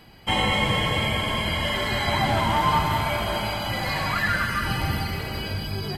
my apologies forehand to those of you whom recognize their sounds.
I will try an backtrace my steps and find the individual sounds i used to create this.
it is a mish mash of several sounds to try and create an eerie atmosphere of withces dancing around the bonfires at beltane.